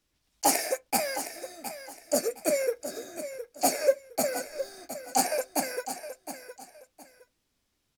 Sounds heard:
cough, respiratory sounds